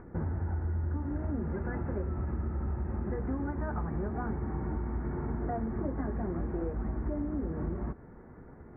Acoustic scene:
subway